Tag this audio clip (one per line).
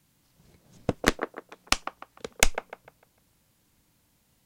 box
case
closing
gun